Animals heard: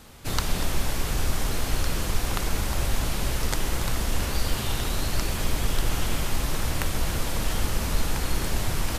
Eastern Wood pewee